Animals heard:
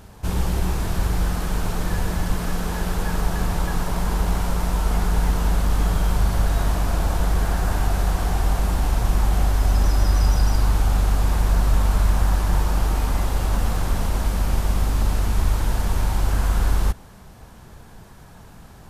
Hermit Thrush, Yellow-rumped Warbler